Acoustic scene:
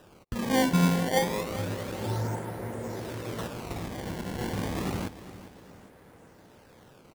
elevator